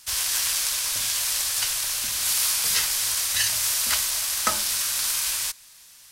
Frying onion
Frying large amount of the onion.
cook, fry, oil, onion